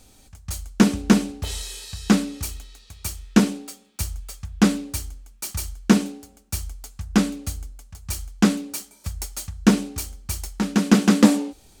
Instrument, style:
drum kit, rock